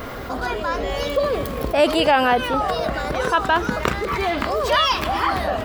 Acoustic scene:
park